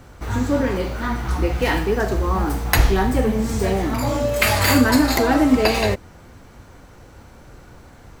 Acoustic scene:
restaurant